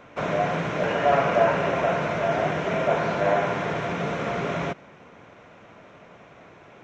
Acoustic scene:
subway